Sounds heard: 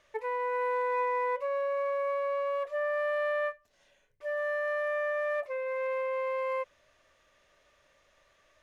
wind instrument and woodwind instrument, musical instrument, music